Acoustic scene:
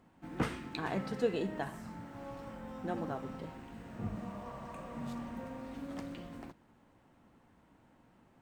crowded indoor